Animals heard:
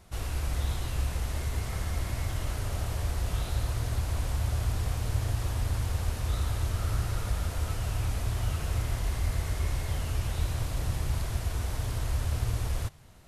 American Crow